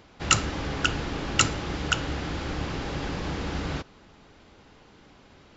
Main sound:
valve